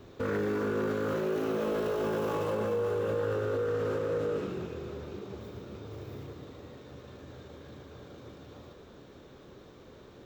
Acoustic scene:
residential area